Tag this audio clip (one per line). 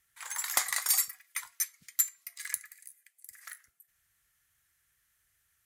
breaking
broken
debris
glass
shatter
smash
smashing